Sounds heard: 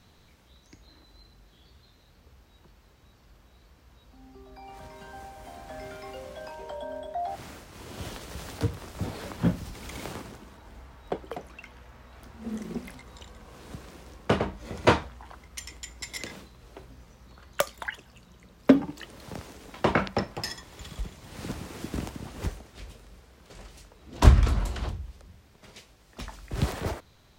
phone ringing, window open close